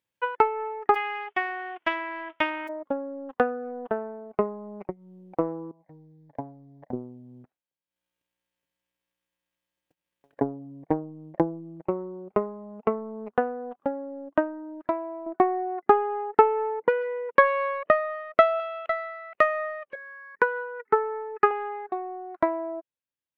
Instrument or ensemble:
electric guitar